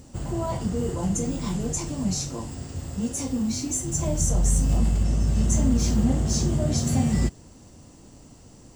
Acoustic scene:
bus